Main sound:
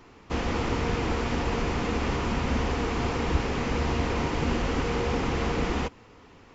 fan